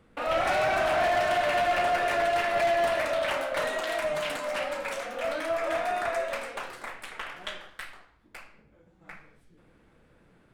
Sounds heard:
cheering, human group actions